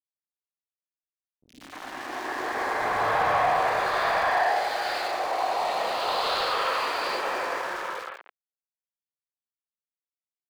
Untintelligible ghostly voices.